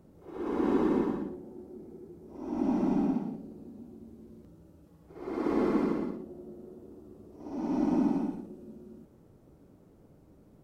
This was a recorded sound of a heartbeat that I modified to be a man breathing underwater. This is part of a "Underwater" theme.
To make this sound I slowed down the track and used the effect "paulstretch". Then I cut it to make it sound like two breaths in and out. Finally, I speed up the final track to make it stressed, scared and nervous.
In the end, it sounds like a man breathing unterwater with diving equipment.
Made with Audacity.
Description de Schaeffer:
V : continu varié
La masse représente un son seul nodal
Type de son : angoissant, inquiétant, rythmé, posé
Son rugueux
Il y a un fond d'air en permanence qui donne une ambiance profonde et silencieuse comme l'océan. La respiration vient apporter une tempo en contradiction avec l'effet sous marin à priori tranquille.
La dynamique est très progressive, ce n'est pas un son violent. Le son démarre par une grande respiration.
Le son se divise en quatre parties : une montée, une descente, une montée, et une descente.